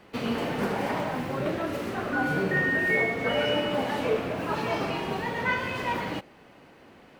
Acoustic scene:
subway station